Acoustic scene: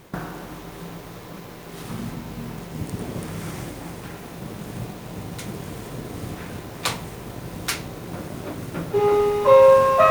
elevator